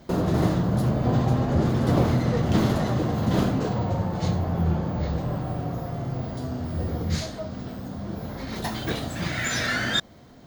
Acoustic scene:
bus